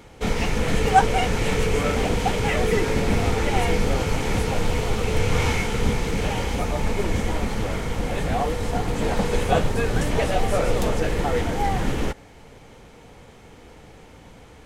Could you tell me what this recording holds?
Train int moving passenger talking
Recording of a UK train journey with lots of passenger talking whilst the train is moving.
Equipment used: Zoom H4 internal mics
Location: About Letchworth Garden City
Date: 18 June 2015
talking, int, UK, passenger, Train